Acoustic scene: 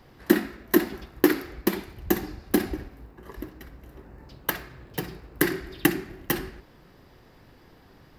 residential area